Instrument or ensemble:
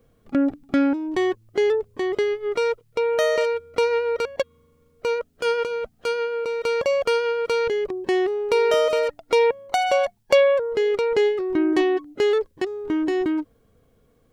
acoustic guitar